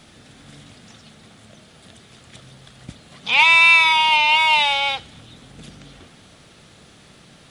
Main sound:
sheep or goat bleat